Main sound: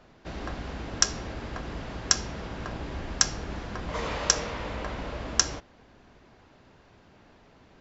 valve